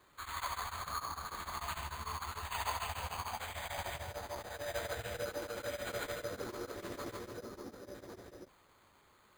A wide atmophere overwelming in disier